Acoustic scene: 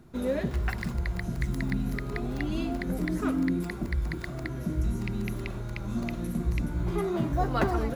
restaurant